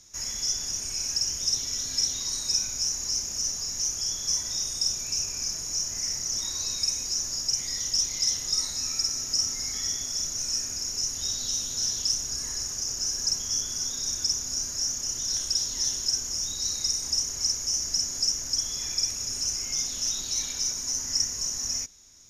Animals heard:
Barred Forest-Falcon, Dusky-capped Greenlet, Fasciated Antshrike, Hauxwell's Thrush, Piratic Flycatcher